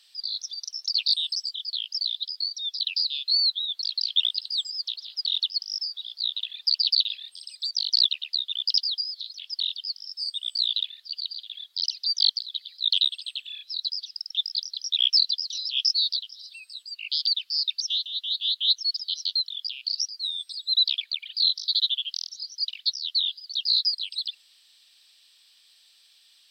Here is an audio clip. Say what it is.
A dual mono field recording of a skylark singing on the wing. Rode NTG-2 > FEL battery pre-amp > Zoom H2 line in.
alauda-arvensis, bird, ehedydd, field-recording, mono, skylark, song